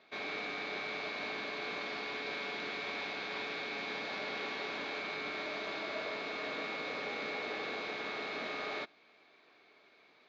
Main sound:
pump